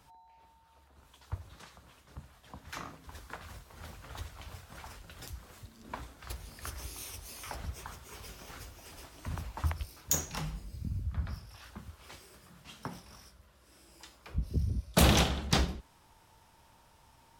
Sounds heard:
bell ringing, door open close, footsteps